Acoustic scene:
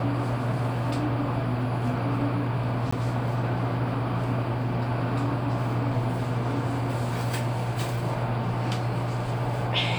elevator